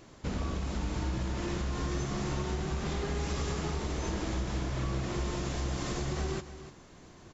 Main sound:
fan